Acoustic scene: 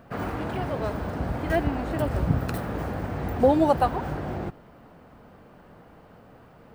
residential area